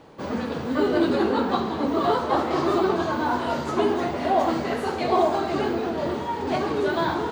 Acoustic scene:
cafe